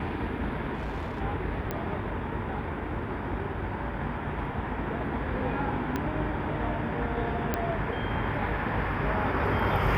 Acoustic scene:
street